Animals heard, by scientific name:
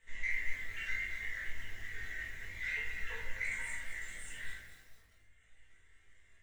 Boana bischoffi, Boana faber, Boana prasina, Sphaenorhynchus surdus